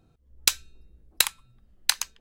13. Roce metal con metal
touch between metal materials
metal, touch